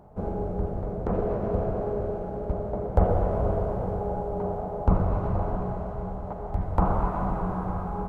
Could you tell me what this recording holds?
126 FX Flowd G#A#
A processed loop FX
psychedelic, noisy, dark, 126bpm, percussive, long, FX, reverb, slowly-meandering, processed